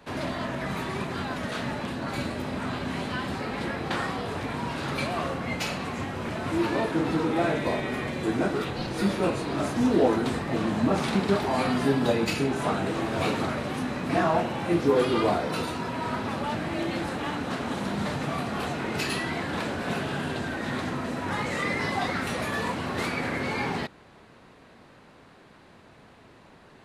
Dive Bomber Kids Carnival Ride
This is a carnival Merry Go Round giving rides without any music... so we hear the clanks and bangs of the metal ride going around and the chatter of nearby people, plus a bell, and the recorded sound effects of a kids' ride call the "Dive Bomber" right next door.
amusement, rides, carnival, voices, games, barker, people, field-recording, fair, midway, background, ambience, fun, kids